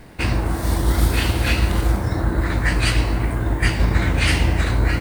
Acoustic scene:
park